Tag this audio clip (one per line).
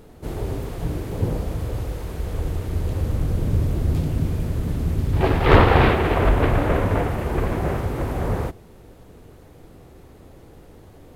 rain
street-noise
thunder
nature